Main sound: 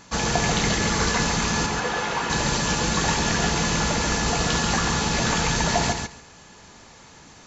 pump